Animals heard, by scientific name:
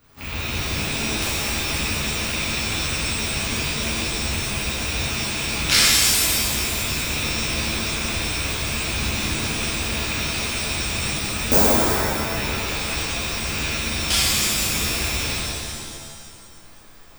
Poecilimon zimmeri